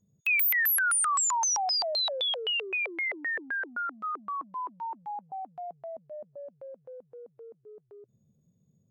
bleepy computer fallin' down
bleep, cartoon